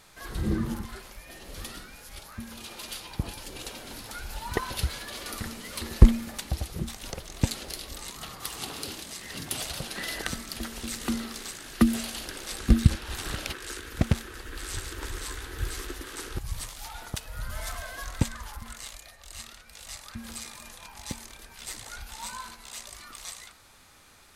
TCR postcard sixtine,maelle
France, Pac, Sonicpostcards